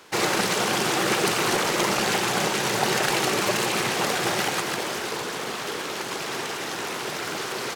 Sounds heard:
stream, water